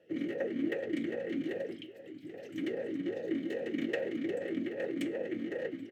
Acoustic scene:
restroom